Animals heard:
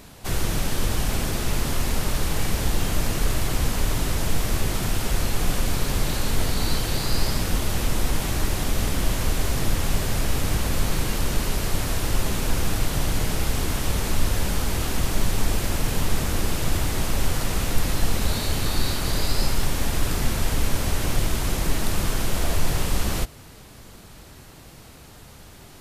Black-throated Blue Warbler